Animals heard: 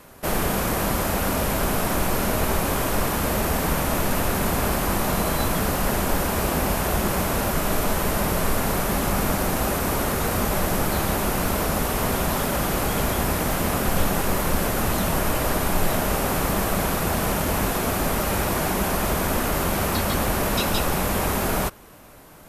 Gray-crowned Rosy-Finch, Rock Wren, White-crowned Sparrow